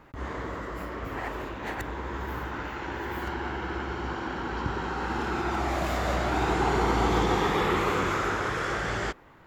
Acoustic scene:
street